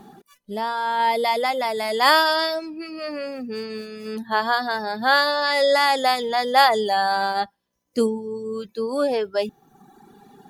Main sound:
sigh